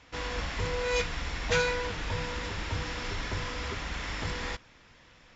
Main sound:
slide rail